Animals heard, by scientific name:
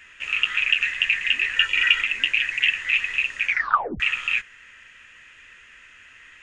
Boana bischoffi, Leptodactylus latrans, Scinax perereca, Sphaenorhynchus surdus